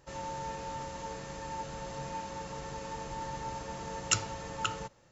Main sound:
valve